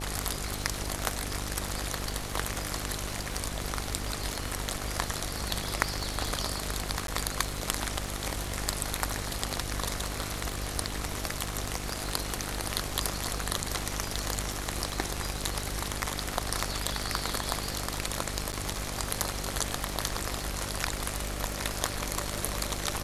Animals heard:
American Goldfinch, Common Yellowthroat